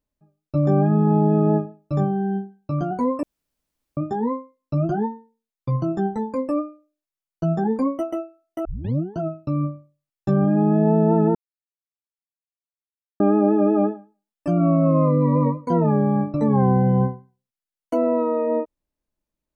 Rugrats synth sounds
This is a wave of some sounds that remind me of what sound design for the rugrats cartoon backing music. I made the sounds using an fm synthesis patch on the iOS application "addictive synth" on my iPod touch and recorded the audio within the app. No post-processing was done to the audio.
Addictive, dx7, fm, Rugrats, synth